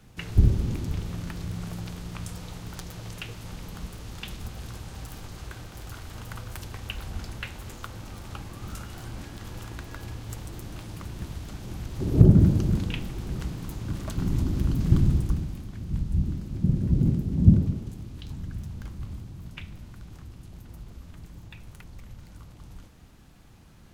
Gentle Rain with Thunder
recorded at Schuyler Lake near Minden, Ontario
recorded on a SONY PCM D50 in XY pattern
rain, thunder, gentle